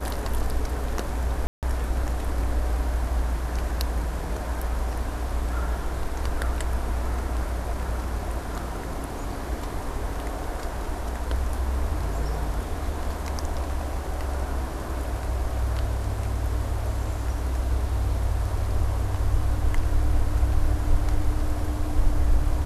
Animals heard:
Black-capped Chickadee